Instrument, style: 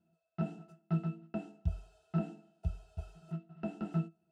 drum kit, neworleans